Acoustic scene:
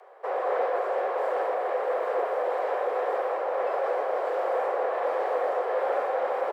subway